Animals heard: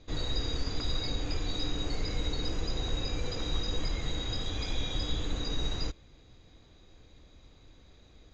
Hauxwell's Thrush